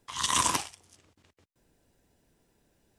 That delicious crunchy sound!
bite, biting, chew, chewing, chip, chips, crisp, Crisps, Crispy, crunch, crunching, crunchy, eat, eating, food, fried, human, male, man, mouth, mush, potatoes, voice